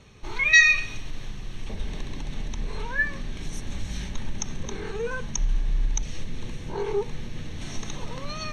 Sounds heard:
cat, domestic animals and pets, animal